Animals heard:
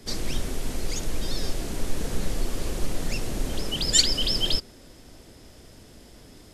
Hawaii Amakihi